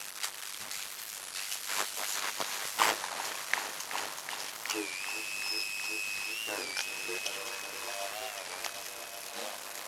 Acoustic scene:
elevator